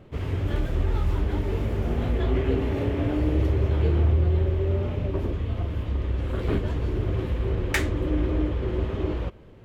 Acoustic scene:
bus